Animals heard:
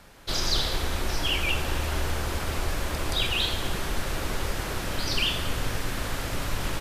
Ovenbird, Red-eyed Vireo